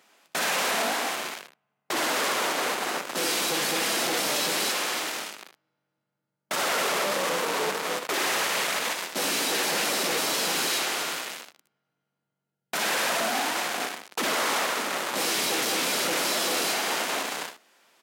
Nic Stage Re 3
This is a remix of Nic Stage's Spaz Loops, Just added a touch of insanity a little bit of 600 BPM
nicstage, remix